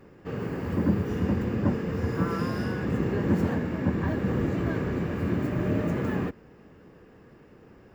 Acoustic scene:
subway